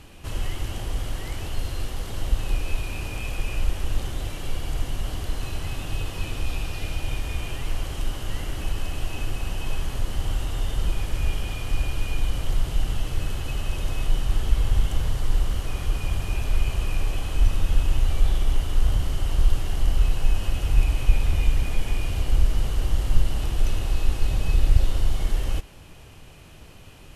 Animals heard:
Northern Cardinal, Tufted Titmouse